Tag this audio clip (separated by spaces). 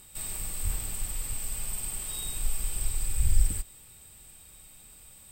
day nature farm insects horse summer daytime bugs crickets field-recording wind